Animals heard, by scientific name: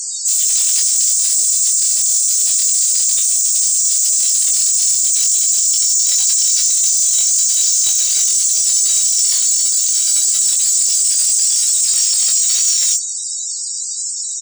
Neotibicen lyricen